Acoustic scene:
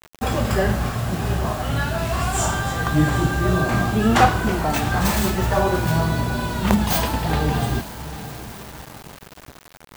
restaurant